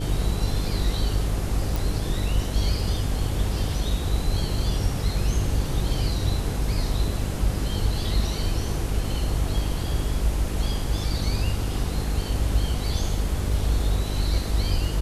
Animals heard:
American Goldfinch